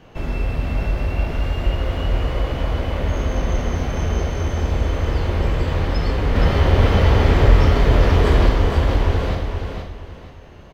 In this recording you can listen a Sparrow, Black headed Warbler and a Serin. Recorded with a Zoom H1 recorder.